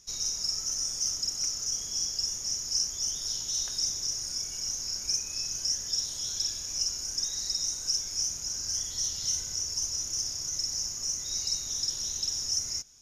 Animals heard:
Dusky-capped Flycatcher, Dusky-capped Greenlet, Fasciated Antshrike, Hauxwell's Thrush, Piratic Flycatcher, Undulated Tinamou